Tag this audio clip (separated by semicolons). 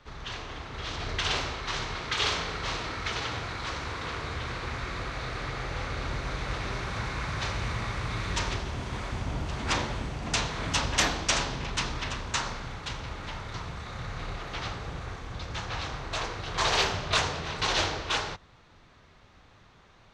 Amsterdam; city; garbage-truck; morning; noise; noisy; pass-by; passing; street; the-Netherlands; truck